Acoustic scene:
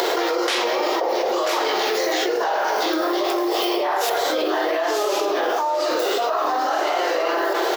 crowded indoor